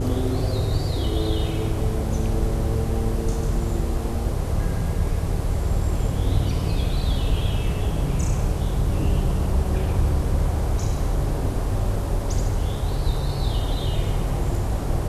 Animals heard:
Veery, Wood Thrush